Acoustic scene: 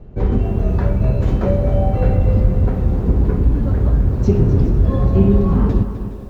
subway station